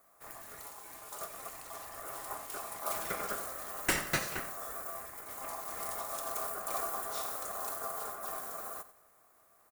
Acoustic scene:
kitchen